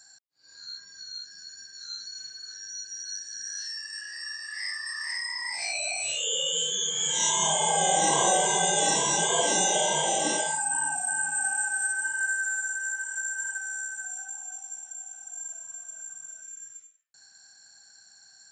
Tone Shift
Swelling/morphing bright metallic sound. "Swirling" character with vocal-like moving lower formants
bright, voice, swirl, metallic, swell